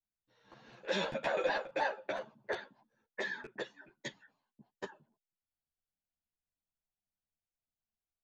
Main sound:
cough